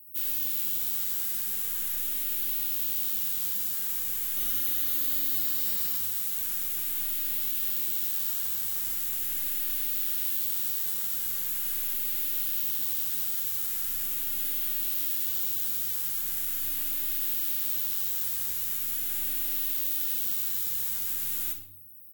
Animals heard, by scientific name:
Ruspolia nitidula